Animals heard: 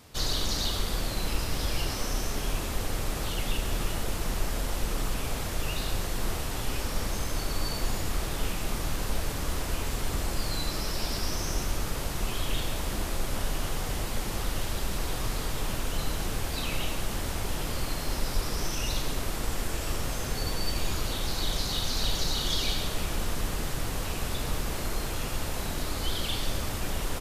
Black-and-white Warbler, Black-throated Blue Warbler, Black-throated Green Warbler, Ovenbird, Red-eyed Vireo